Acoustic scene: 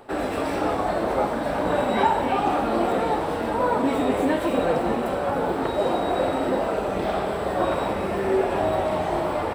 subway station